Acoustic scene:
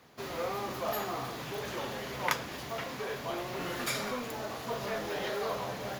restaurant